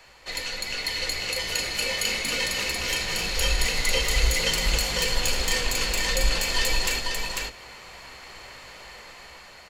Binaural field-recording of neighbors banging pots and pans for independence elections. Everyday before 9N 2014 at 22:00. There is some undesired wind noise, so, not a high quality recording.
demostration, ambiance, barcelona, 9n, catalonia, binaural, soundman, okm-II, field-recording, city, zoom, h1, independence